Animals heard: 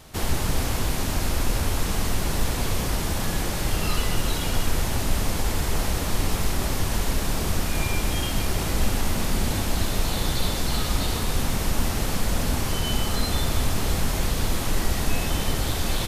Blue Jay, Hermit Thrush, Ovenbird